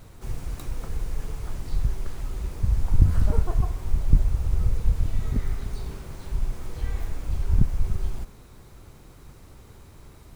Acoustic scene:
park